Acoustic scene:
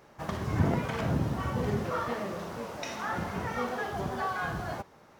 park